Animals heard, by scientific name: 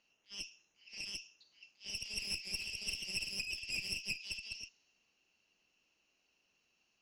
Dendropsophus minutus, Dendropsophus nanus